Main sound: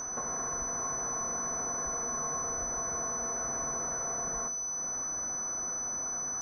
fan